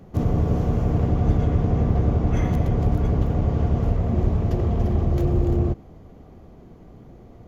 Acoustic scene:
car